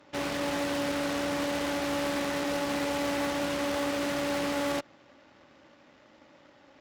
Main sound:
fan